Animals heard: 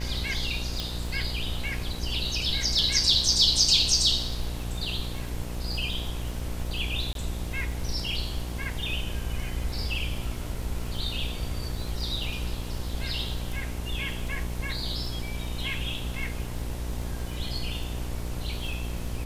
Black-throated Green Warbler, Ovenbird, Red-eyed Vireo, White-breasted Nuthatch, Wood Thrush